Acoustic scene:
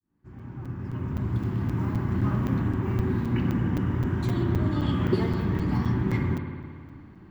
subway